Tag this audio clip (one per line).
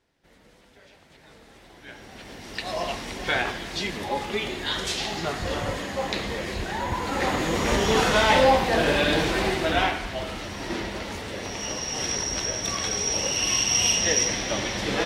ambience
announcement
arrive
depart
departure
diesel
diesel-train
doncaster
engine
field-recording
footsteps
listen-with-headphones
luggage
male
pacer
passenger-train
platform
rail
railway
railway-station
station
train
trains
voice